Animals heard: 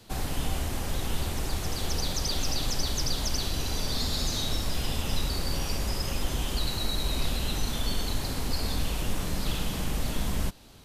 Chestnut-sided Warbler, Ovenbird, Red-eyed Vireo, Winter Wren